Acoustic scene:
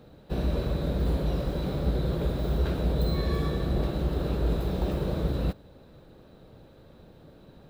subway station